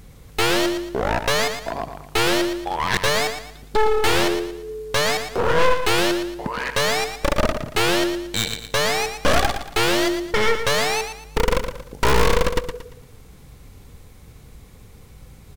Frog voices when making...hm...small frogs.